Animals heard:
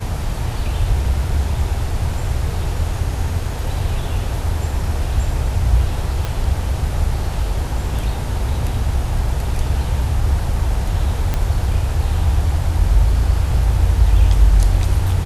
Red-eyed Vireo